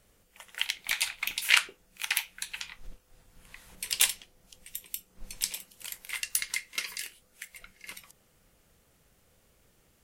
revolver clicks 03
Random revolver clicks from a Colt 45 and a Colt Navy replica.